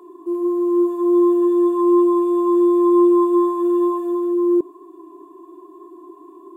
This is a processed (autotune, stereo phasing effects, reverb, and loop) recording of me (a male) singing an F note.
🎵OOOOOOOOO🎵